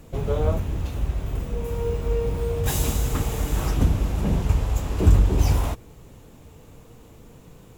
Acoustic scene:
bus